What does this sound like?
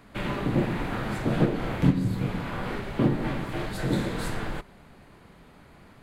Euston - Welcome Collection Museum (History of Medicine + Madness and Modernity)
soundscape, ambiance, london, background-sound, city, general-noise, ambient, atmosphere, field-recording, ambience